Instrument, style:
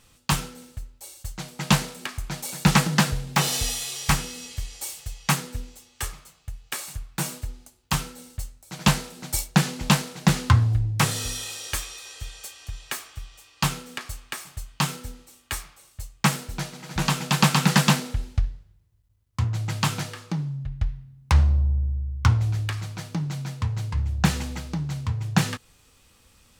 drum kit, reggae